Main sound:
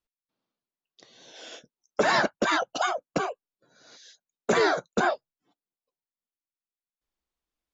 cough